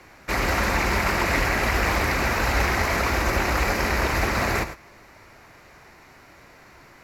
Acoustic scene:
park